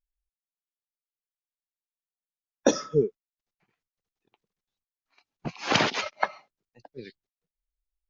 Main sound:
cough